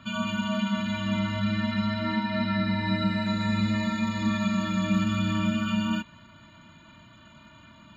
THE REAL VIRUS 06 - BELL DRONE - G#3
Drone bell sound. Ambient landscape. All done on my Virus TI. Sequencing done within Cubase 5, audio editing within Wavelab 6.